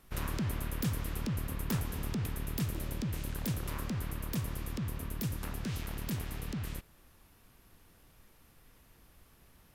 PSYTRANCE BY kris demo mix final
club, dance, electronic, mix-demo, psy-trance, trance